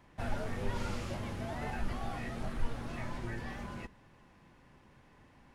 Recorded one evening at the Castlemaine Agricultural Show 2013
Recorded using the Zoom H4. I did one distant atmos as a background layer, then recorded some up close perspectives walking through the crowd getting random snotches of sounds and conversation. Put it all together with Reaper.